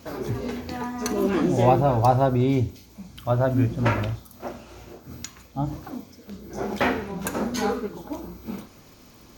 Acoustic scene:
restaurant